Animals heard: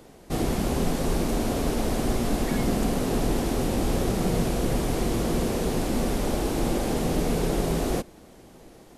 unidentified bird